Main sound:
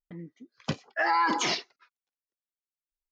sneeze